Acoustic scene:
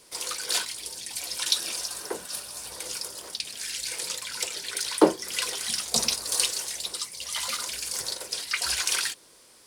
kitchen